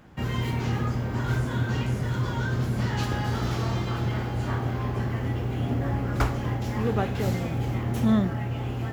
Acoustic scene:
cafe